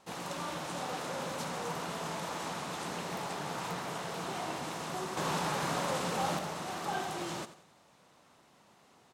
Hanover Lane Rain
Ambience of Dublin City Centre during a heavy rain shower. Walla of 'locals' coming from nearby tunnel. Jeep and trailer arrive halfway through.
Recorded with Rode NT-4 and Marantz PMD-661. Processed in Izotope RX.
Cars, Chatter, Dublin, Local, Noise, Rain, Rumble, Sounds, Walla, Weather